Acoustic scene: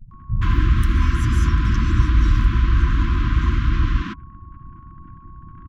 car